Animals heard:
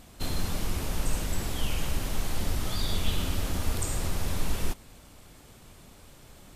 Eastern Wood pewee, Red-eyed Vireo, Veery